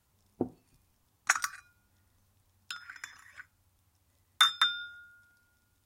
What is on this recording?
teatime serving tea carolyn
proper bone china tea service - clinks nicely
drink, tea, people, recording